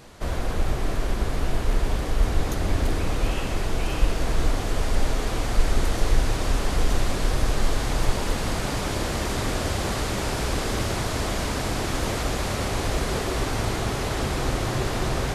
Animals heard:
Great Crested Flycatcher